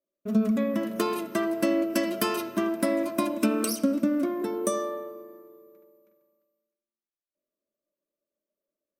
Creole Guitar (Guitarra Criolla) in Dm
Creole music is the music of the coast of Peru, It is influenced by Spanish music. The Guitar and The Cajon Peruano are the pillars of this musical genre. The style is unique and rich in lyrics, rhythms and musical skill.
guitarra, music, peruana, criolla, musica, creole